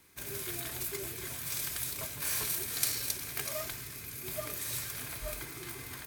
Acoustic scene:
kitchen